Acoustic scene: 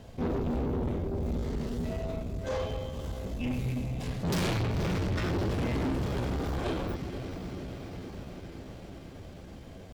elevator